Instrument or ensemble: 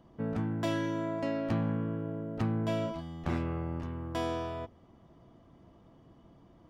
acoustic guitar